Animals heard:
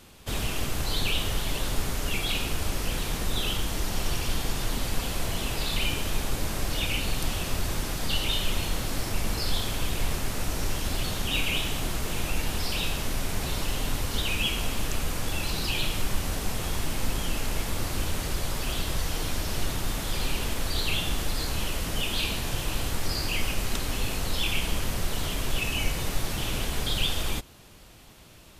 Red-eyed Vireo